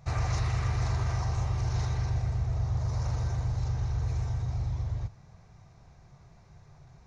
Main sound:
train